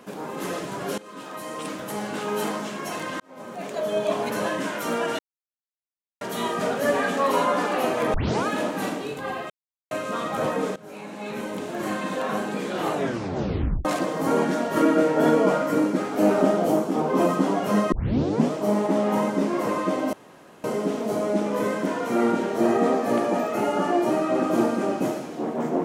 ljubljana bytheriver
I was walking by the Ljubljanica river, near the Butcher's bridge, in Ljubljana when I heard a band playing. They were in a boat going down the river. I approached to see and hear better.
walking, marching-band, river, ljubljana, field-recording